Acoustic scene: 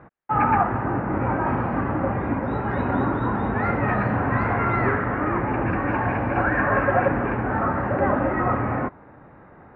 park